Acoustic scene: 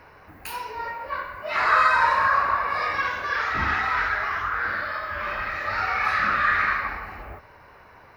crowded indoor